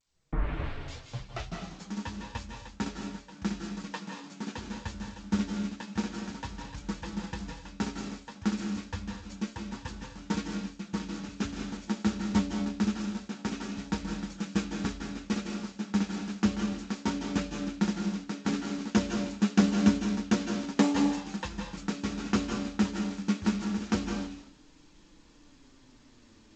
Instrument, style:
drum kit, latin